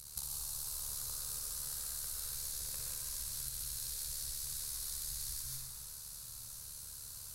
Soda Can Flint and Steel
Soda Can effect edited to sound like flint and steel lighting a fire
Flint, Steel, Soda